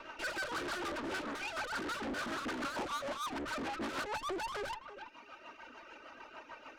Riff Malfunction 06
Glitched riff from a circuit bent toy guitar
Circuit-Bending, Circuit-Bent, Malfunction, Glitch